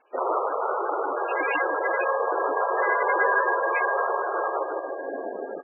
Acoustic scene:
subway station